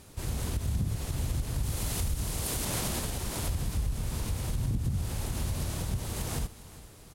A recording of the wind in the trees on UMBC's Campus, with the tags on the trees swinging in the wind.